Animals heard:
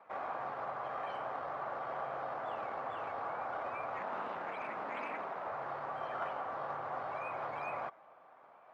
Blue Jay, Northern Cardinal, Red-winged Blackbird, Tufted Titmouse